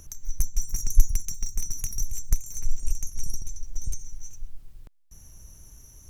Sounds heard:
bell